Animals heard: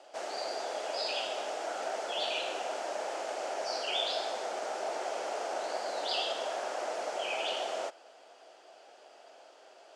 Eastern Wood pewee, Red-eyed Vireo